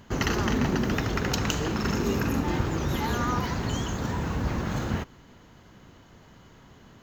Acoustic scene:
park